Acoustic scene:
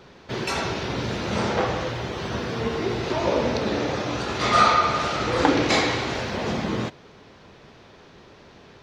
restaurant